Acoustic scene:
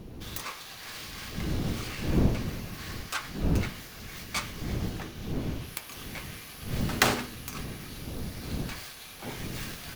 kitchen